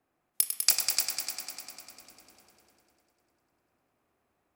Dropped, crushed egg shells. Processed with a little reverb and delay. Very low levels!
crackle, eggshell, ice, drop, crush, splinter, crunch